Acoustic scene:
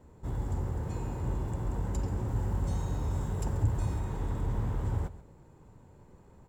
car